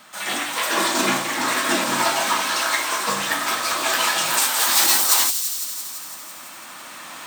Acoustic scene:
restroom